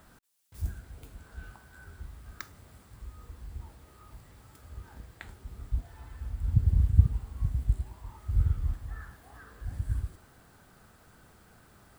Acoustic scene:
park